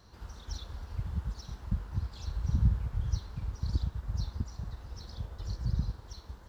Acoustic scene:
park